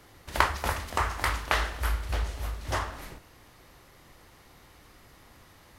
steps narrow street
Person running up or down stone steps of a narrow street
footsteps, foot, bare-foot, ground, slippers